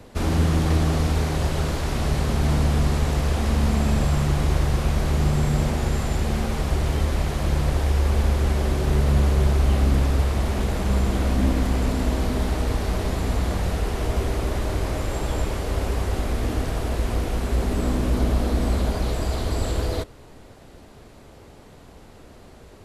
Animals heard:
Cedar Waxwing, Ovenbird